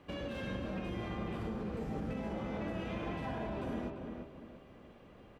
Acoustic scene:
cafe